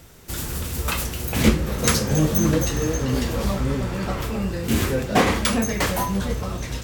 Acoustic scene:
restaurant